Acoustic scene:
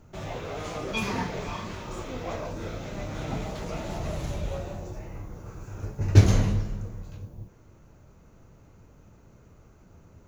elevator